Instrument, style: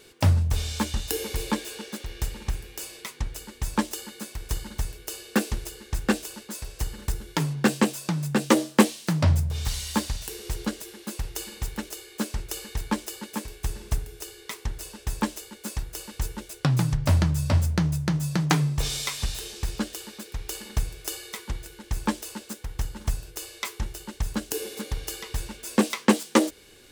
drum kit, afrocuban